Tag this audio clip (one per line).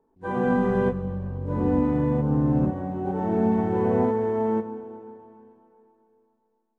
Ambient
Church
Dark
Orchestra
Organ